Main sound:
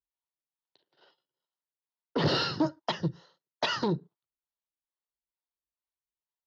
cough